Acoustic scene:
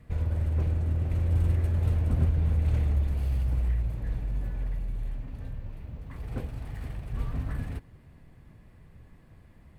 bus